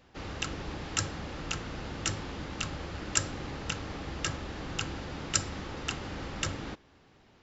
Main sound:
valve